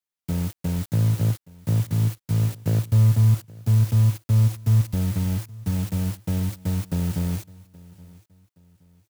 8 bit game loop 007 only bass long 120 bpm
120, 8, 8-bit, 8bit, 8bitmusic, 8-bits, bass, beat, bit, bpm, drum, electro, electronic, free, game, gameboy, gameloop, gamemusic, josepres, loop, loops, mario, music, nintendo, sega, synth